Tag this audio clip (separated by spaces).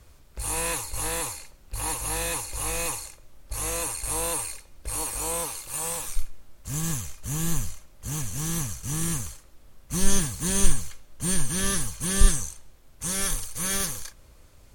Percussion Cooking Kitchen Home Indoors Foley Household House